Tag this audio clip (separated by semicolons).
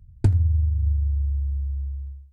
808; drum; drums; machine